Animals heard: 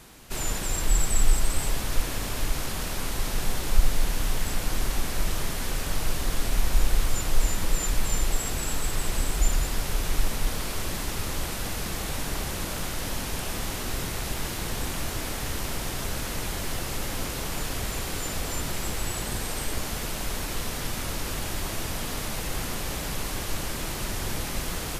Golden-crowned Kinglet